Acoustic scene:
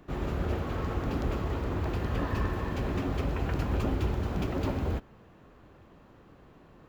subway station